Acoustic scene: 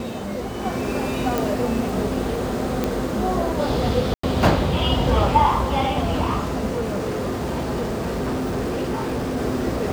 subway station